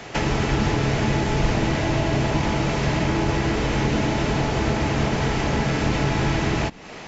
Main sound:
fan